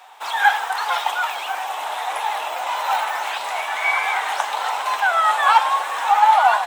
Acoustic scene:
park